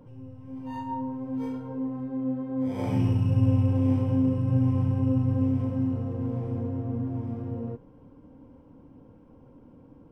G Minor Chrush 3
Smooth, flowing synth pad sound.